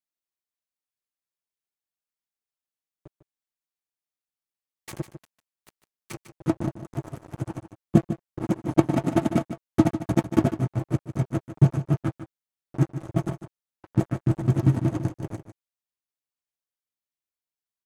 delphis BASS STRING 2
Selfmade tools where the microphone is placed into it. Mics Studio Projects S4 and RAMSA S1 (Panasonic). Record direct into Cubase4 with vst3 GATE, COMPRESSOR and LIMITER. Samples are not edit. Used pvc pipes, guitar strings, balloon, rubber, spring etc.
c4, delphi, pipe, pipes, rubber, s1, spring, string